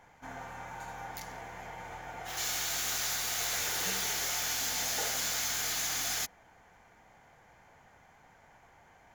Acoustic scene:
restroom